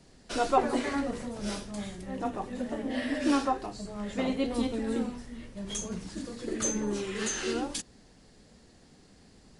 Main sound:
speech